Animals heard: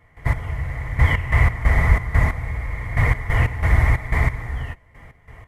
Veery